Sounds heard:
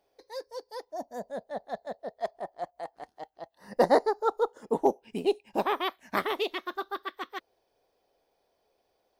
laughter, human voice